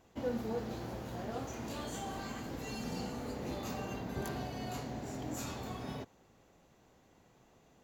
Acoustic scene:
cafe